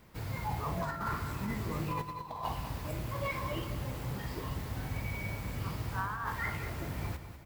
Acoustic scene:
park